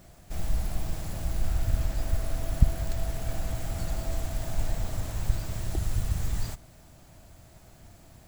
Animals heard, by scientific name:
Tettigonia viridissima